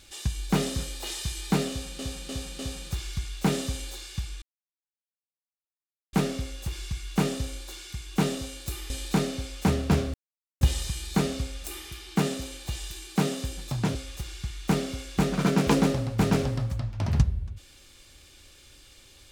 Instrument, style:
drum kit, rock